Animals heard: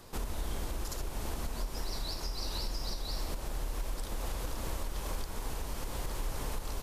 Common Yellowthroat